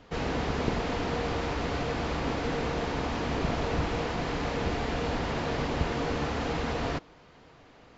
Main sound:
fan